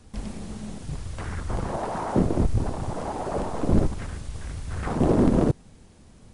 sample exwe 0027 tr
generated by char-rnn (original karpathy), random samples during all training phases for datasets drinksonus, exwe, arglaaa
char-rnn, generative, network, neural, recurrent